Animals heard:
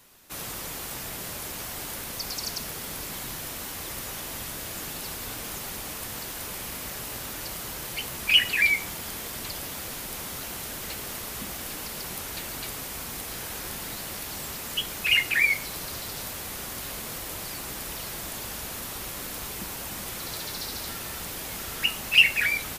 Common Bulbul, Mariqua Sunbird